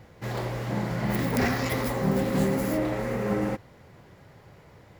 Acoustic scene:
cafe